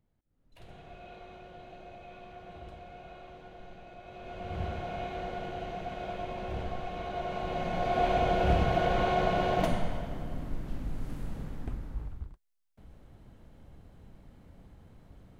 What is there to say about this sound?
STE-006 Classroom - Beamer Screen
Blinding down electrically the beamer screen of a classroom.